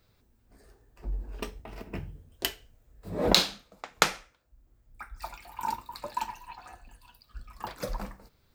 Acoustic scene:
kitchen